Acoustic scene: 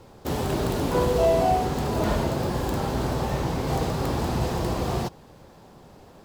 restaurant